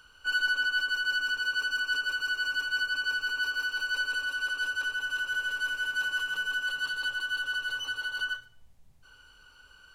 violin tremolo F#5
tremolo, violin